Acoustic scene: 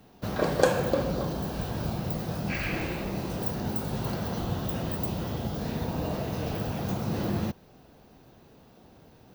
elevator